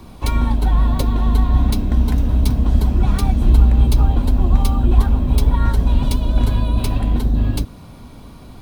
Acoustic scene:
car